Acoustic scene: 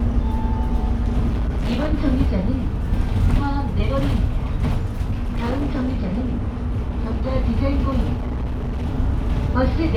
bus